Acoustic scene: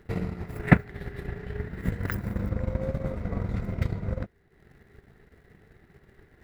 bus